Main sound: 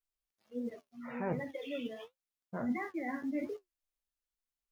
sneeze